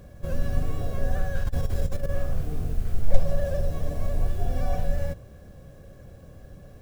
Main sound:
mosquito